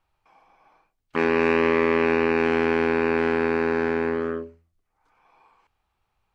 Part of the Good-sounds dataset of monophonic instrumental sounds.
instrument::sax_baritone
note::E
octave::3
midi note::40
good-sounds-id::5531